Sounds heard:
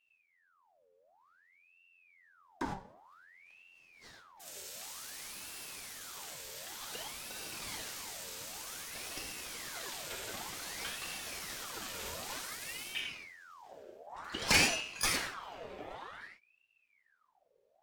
cutlery dishes, light switch, running water